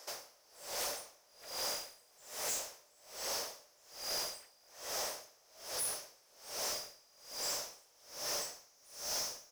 Costa Rica 6 Jungle Birds Insects
summer, hike, birds, central-america, insects, jungle